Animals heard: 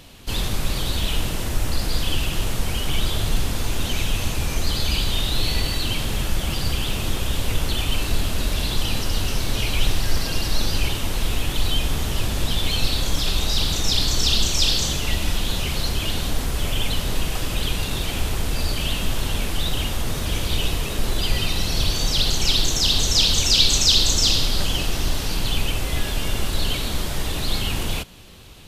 Black-throated Blue Warbler, Eastern Wood pewee, Ovenbird, Red-eyed Vireo, Wood Thrush